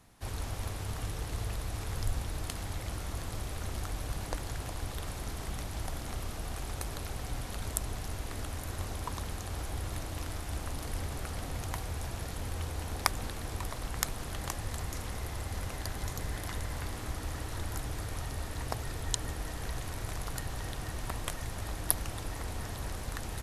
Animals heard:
Pileated Woodpecker